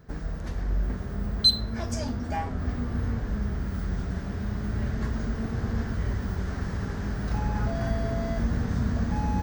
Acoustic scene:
bus